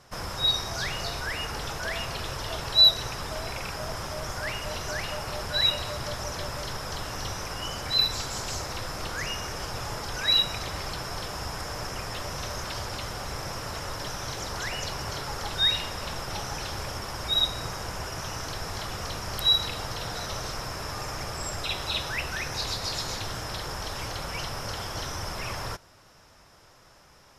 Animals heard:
Thrush Nightingale